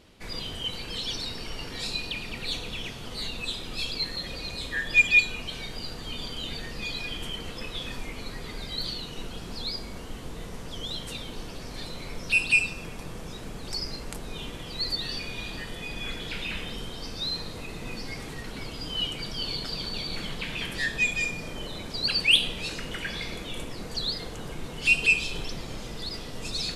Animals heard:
Apapane, Hawaii Amakihi, Hawaii Creeper, Iiwi, Omao